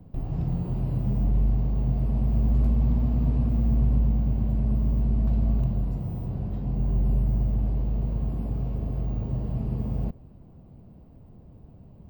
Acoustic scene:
bus